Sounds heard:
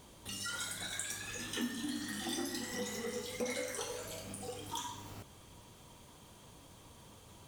fill (with liquid), liquid